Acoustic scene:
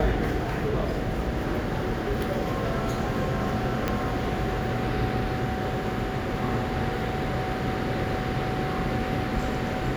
subway station